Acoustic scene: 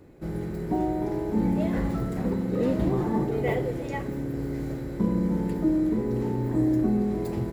crowded indoor